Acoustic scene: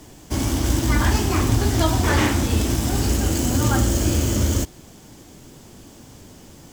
restaurant